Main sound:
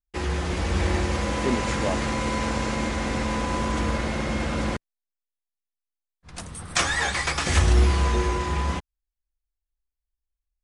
truck